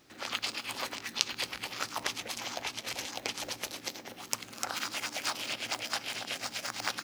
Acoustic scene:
restroom